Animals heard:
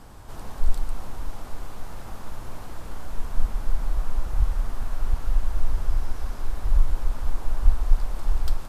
Yellow-rumped Warbler